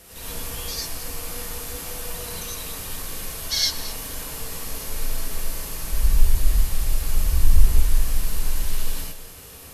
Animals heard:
Eurasian Skylark, Hawaii Amakihi